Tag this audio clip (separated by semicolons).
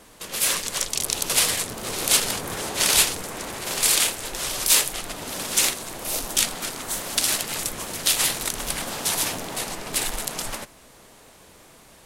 walking; sea-shore; breaking-waves; ocean; black-sand; coast; rocky-beach; waves; shore; surf; wave; beach; seaside; sea